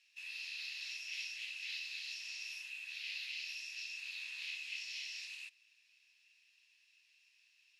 Insects at midnight recorded in a remote rural area on a Sony HiMD MiniDisc recorded using a Rode NT-4 stereo microphone covered with a Rycote windscreen.